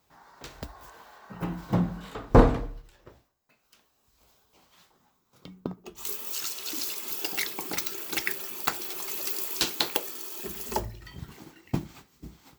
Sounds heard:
door open close, footsteps, running water